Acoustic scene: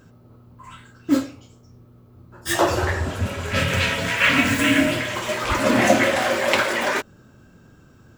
restroom